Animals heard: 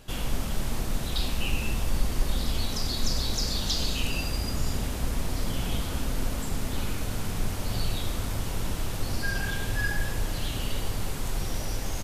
Black-throated Green Warbler, Blue Jay, Ovenbird, Red-eyed Vireo, Scarlet Tanager